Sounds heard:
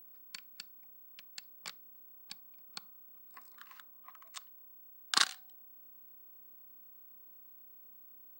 camera, mechanisms